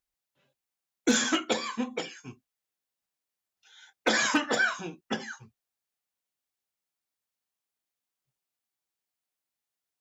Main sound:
cough